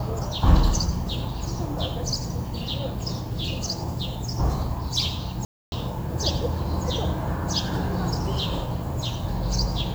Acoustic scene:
residential area